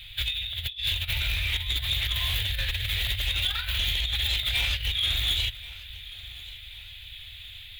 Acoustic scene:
crowded indoor